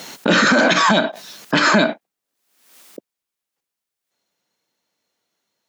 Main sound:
cough